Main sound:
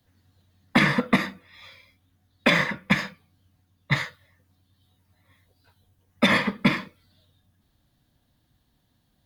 cough